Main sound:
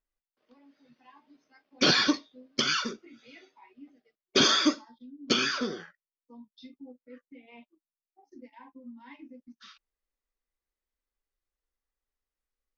cough